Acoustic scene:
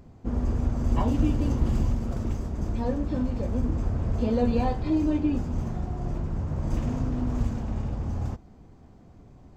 bus